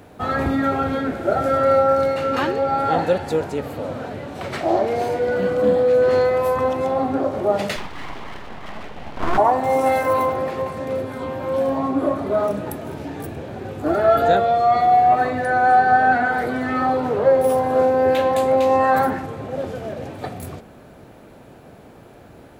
Muezzin Marrakech 1
Muezzin in Marrakech calling for prayer
Atmosphere, el, Fna, Jamaa, Marokko, Marrakech, Public, Travel